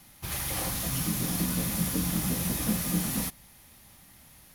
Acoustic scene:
restroom